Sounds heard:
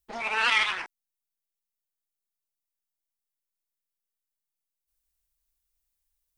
meow, cat, domestic animals and pets, animal